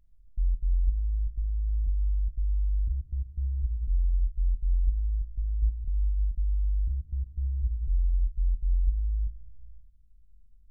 zulu 120 F# Test Tone bass1
Roots rasta reggae